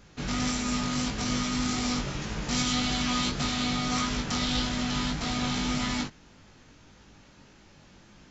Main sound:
slide rail